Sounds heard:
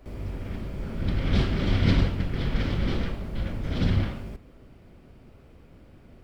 wind